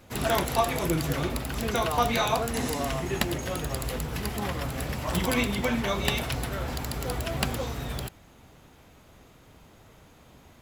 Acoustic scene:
crowded indoor